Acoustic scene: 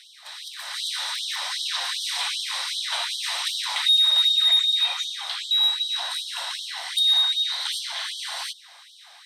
subway station